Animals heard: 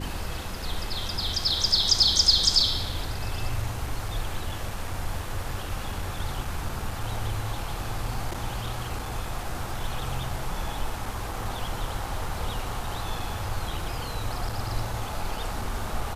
Black-throated Blue Warbler, Blue Jay, Ovenbird, Red-breasted Nuthatch, Red-eyed Vireo